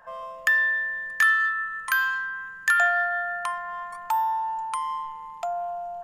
Pozytywka F.Chopin nokturn recorded by mxl 440
Fryderyk Chopin Tristesse piano jewellery box recorded by MXL 440